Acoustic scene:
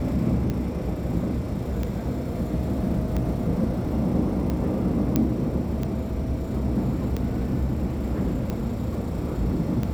subway